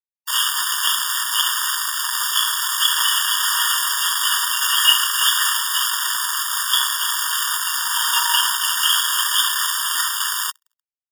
Recorded inside of the Jungle building at the Sedgwick County Zoo. Known birds include: Common Bulbul, Violet Turaco, Beautiful Fruit-dove, Victoria Crowned Pigeon, Golden-breasted Starling, White-bellied Go-away-bird, Pheasant Pigeon, Bridled White-eye, Blue-gray Tanager and Oriole Warbler. There is a waterfall as well. Recorded with an Edirol R-09HR.